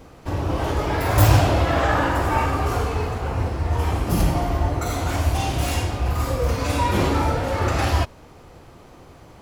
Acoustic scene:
restaurant